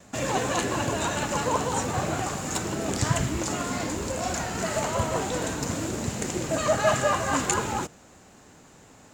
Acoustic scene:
park